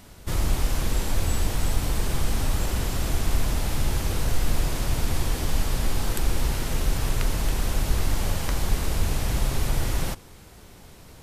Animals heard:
Golden-crowned Kinglet